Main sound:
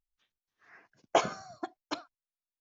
cough